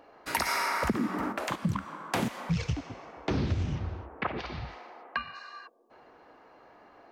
glicz 0002 1-Audio-Bunt 2
breakcore, bunt, digital, drill, electronic, glitch, harsh, lesson, lo-fi, noise, NoizDumpster, rekombinacje, square-wave, synthesized, synth-percussion, tracker